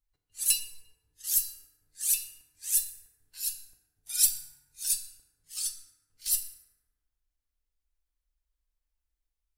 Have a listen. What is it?
This sound is to create the impression a sword is being taken from its sheath but by all means use it how ever you please.
I created this sound by scraping two big knifes together.